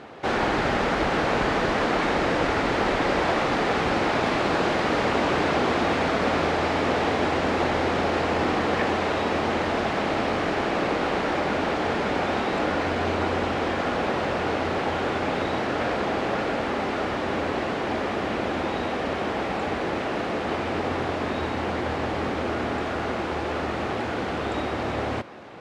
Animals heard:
Eastern Wood-Pewee, unidentified bird